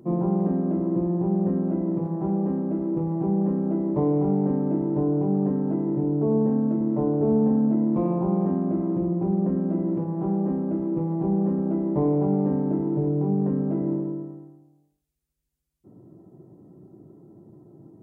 Piano loops 072 octave down short loop 120 bpm
reverb, 120bpm, music, Piano, samples, simplesamples, 120, free, loop, simple, bpm, pianomusic